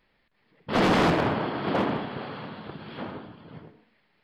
An artificial thunder I recorded for one of my projects. I blew my microphone to make this effect and pitched it a bit lower and added a slight reverb in Audacity.
Coincidentally, this is actually recorded on a rainy day. XD
mouth, sfx, sound, rumble, effect, artificial, thunder